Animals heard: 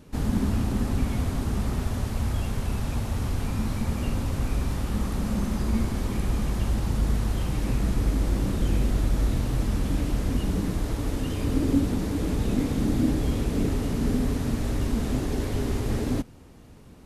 Gray Catbird